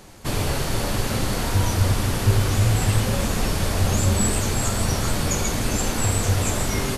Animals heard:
Andean Emerald